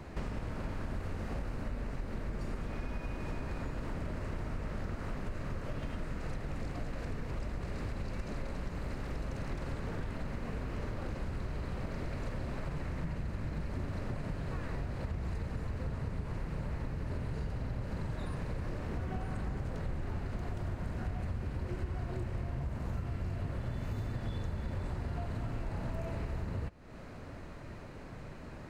binaural field recording at amsterdam city (dam square) in september.
recorded with ohrwurm mk2 and tascam recorder